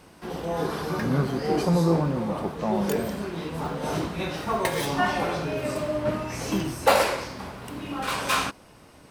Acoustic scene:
crowded indoor